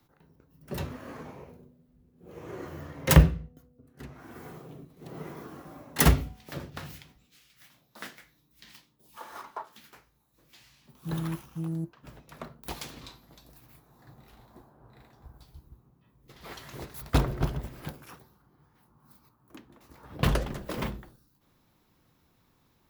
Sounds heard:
footsteps, phone ringing, wardrobe drawer open close, window open close